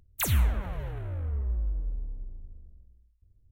blaster shot 6(Sytrus,rsmpl,multiprcsng)single
Sounds of shots from sci-fi weapons. Synthesis on the Sytrus synthesizer (no samples). Subsequent multi-stage processing and combination of layers. Almost all of the serial shot sounds presented here have a single option (see the mark at the end of the file name), so that you can create your rate of fire, for example using an arpeggiator on one note. At the same time, do not forget to adjust the ADSR envelopes, this is very important in order to get the desired articulation of a series of shots. Single shots themselves do not sound as good as serial shots. Moreover, it may seem that the shots in the series and single, under the same number do not correspond to each other at all. You will understand that this is not the case when setting up your series of shots, the main thing, as I said, you need to correctly adjust the ADSR. May be useful for your work. If possible, I ask you to publish here links to your work where these sounds were used.